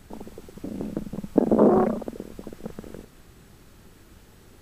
belly monologue stereo
If anybody can interpret Belly, the original ancient language of the human torso, please share your insights.I always wanted to know what it is saying, and linguaphone doesn't have a Belly-course for the offering.